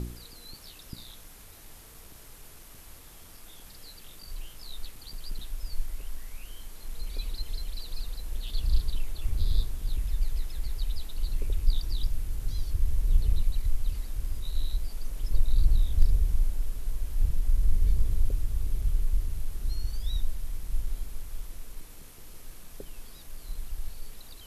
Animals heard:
Eurasian Skylark, Hawaii Amakihi